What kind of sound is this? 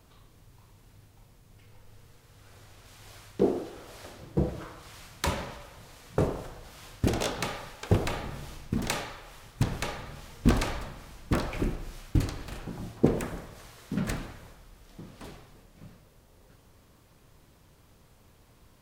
Sound of man doing up old staircase slowly.